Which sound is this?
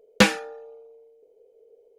Ludwig Black Beauty Snare Drum Open Rimshot Unprocessed
Sampled of a Ludwig 14 inch by 6.5 inch Black Beauty snare drum. This is one of the most popularly recorded snares of all time. Enjoy!
cymbal, drum, ludwig, paiste, pearl, percussion, sabian, yamaha, zildjian